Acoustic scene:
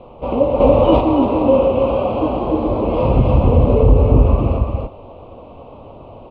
crowded indoor